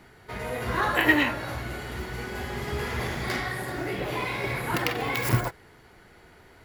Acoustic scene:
crowded indoor